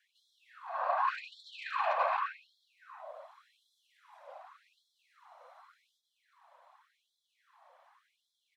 Heavy wrought-iron cemetery gate opening. Short sample of the groaning and rattling sound of the hinges as the gate is moved. Field recording which has been processed (trimmed and normalized).
hinges, groan, iron, gate, creak, metal